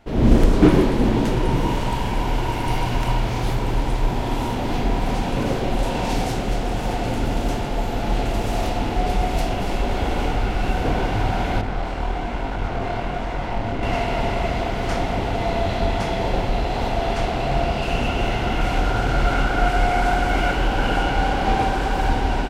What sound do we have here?
Vaunussa äänimerkki, signaali, 3 x piip, ovet kiinni, lähtö, ajoa, kulutus, tulo asemalle, ulos vaunusta, ovet, äänimerkki, juna lähtee ja etääntyy.
Äänitetty / Rec: Zoom H2, internal mic
Paikka/Place: Suomi / Finland / Helsinki
Aika/Date: 04.03.2014